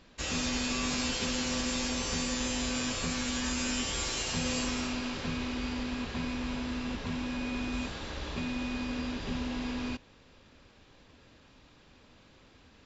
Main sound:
slide rail